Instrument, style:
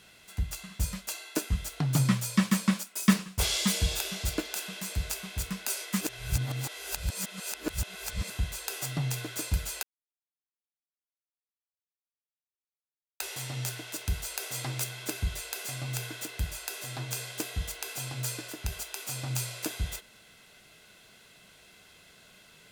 drum kit, afrocuban